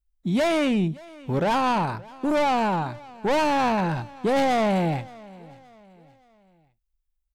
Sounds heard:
cheering, human group actions